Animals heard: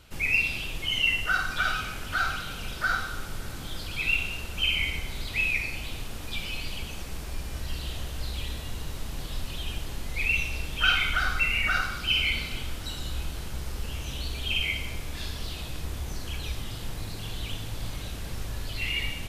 American Crow, American Robin, Eastern Kingbird, Red-eyed Vireo, Wood Thrush